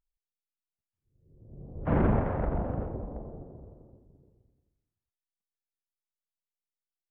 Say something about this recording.
Synthesized Thunder Slow 06
Synthesized using a Korg microKorg